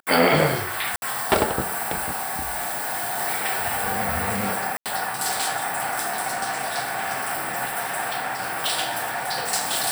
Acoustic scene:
restroom